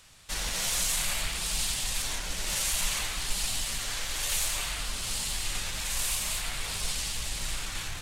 Foley effect with the purpose of simulating smoke
Foley, Effects, Smoke